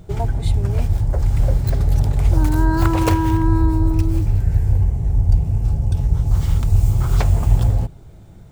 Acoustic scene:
car